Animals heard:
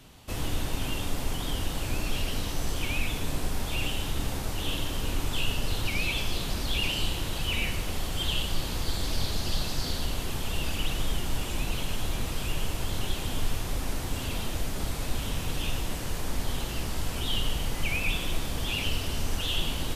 Ovenbird, Red-eyed Vireo, Scarlet Tanager